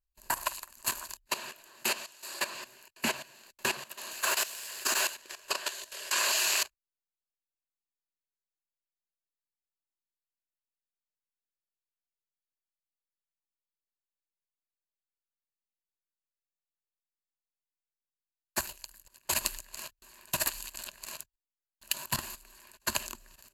Walking foley performance 4
Extended foley performance, starts at for the movie "Dead Season."
dead-season, floor, foley, shoe, step, walk